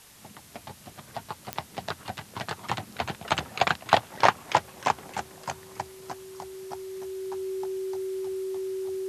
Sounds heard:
livestock and farm animals and working animals, animal